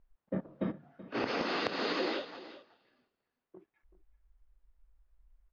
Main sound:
sniff